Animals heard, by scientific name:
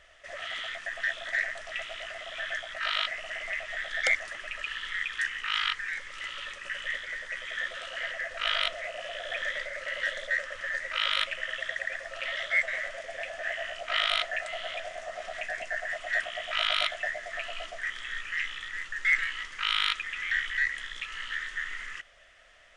Boana bischoffi, Leptodactylus latrans, Rhinella icterica, Scinax perereca, Sphaenorhynchus surdus